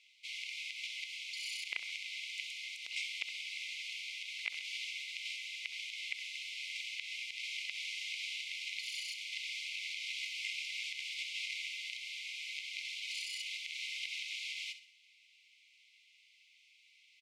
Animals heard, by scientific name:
Rhacocleis germanica